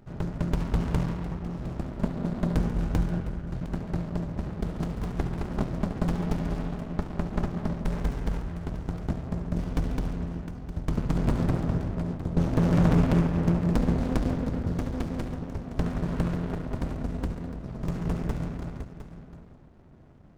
An ominous drum beat - the Goblin Tribe.
beating, drums, music, tribal